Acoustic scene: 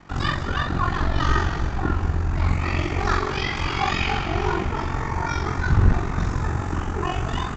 park